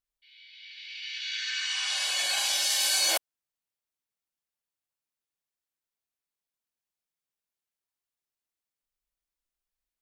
Rev Cymb 25
Reverse Cymbals
Digital Zero